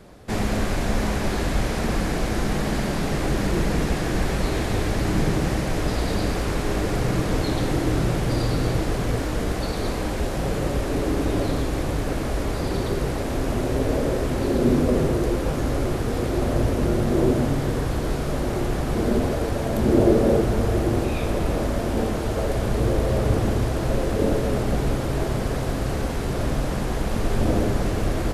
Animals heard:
American Goldfinch, Blue Jay